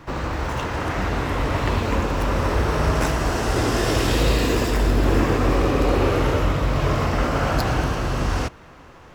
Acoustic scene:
street